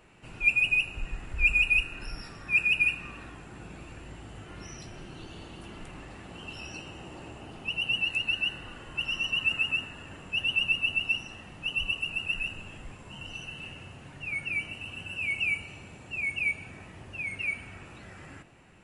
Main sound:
bird chirp